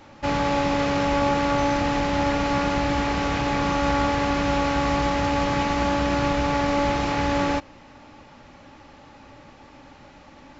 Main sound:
fan